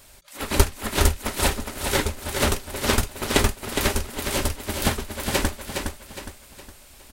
Bat Wings (Slow)
Used my umbrella to create this sound effect. Recorded with my Samson C03U microphone.
flapping, flying, bird